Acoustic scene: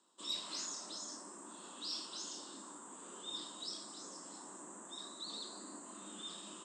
park